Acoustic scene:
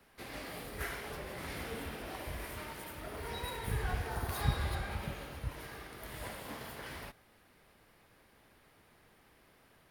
subway station